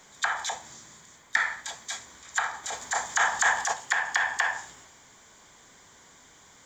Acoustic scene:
kitchen